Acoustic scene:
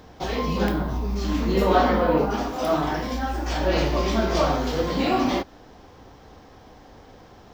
crowded indoor